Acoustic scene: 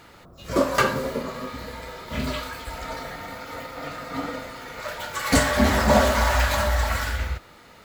restroom